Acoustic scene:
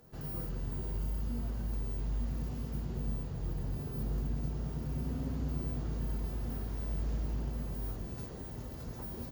bus